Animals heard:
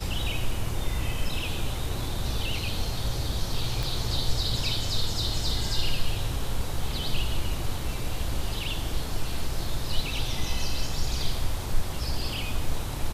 Black-throated Blue Warbler, Chestnut-sided Warbler, Ovenbird, Red-eyed Vireo, Wood Thrush